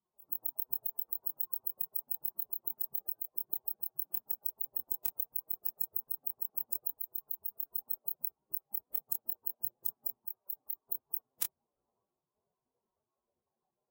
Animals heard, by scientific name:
Canariola emarginata